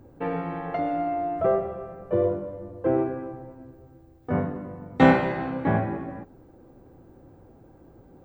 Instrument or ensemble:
solo piano